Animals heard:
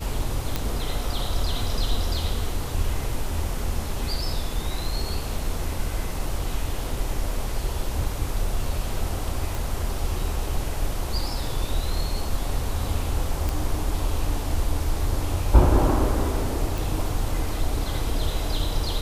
Eastern Wood pewee, Ovenbird